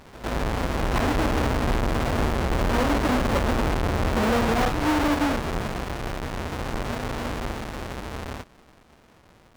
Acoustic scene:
bus